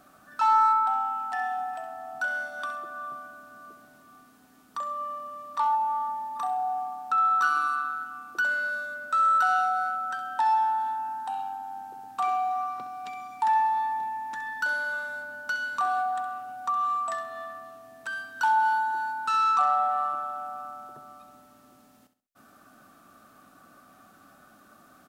This is a recording of a 1960 windup fisher-price fake TV toy that played London bridges and row row your boat. I think I recorded it with a 1960 shure condenser mic. One of those old timey radio looking things.
childrens, song, kids, toy, windup